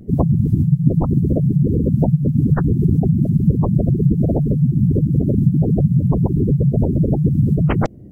Read the description on the first file on the pack to know the principle of sound generation.
This is the image from this sample:
At this point the left channel's volume was extremely low compared to the right channel. I did boost it up in a sound editor by compressing a coule of times. However, the sound on the left channel is mostly noise... possibly due to the low volume...
I still think there is quite a lot of sound variation from one iteration to the next... but at this point I got tired and decided to stop for the day. More tomorrow.